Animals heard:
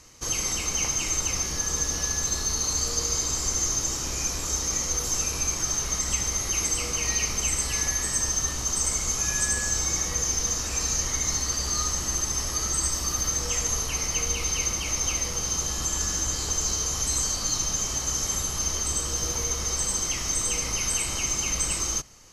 Cinereous Tinamou, Gray-fronted Dove, Hauxwell's Thrush, White-winged Becard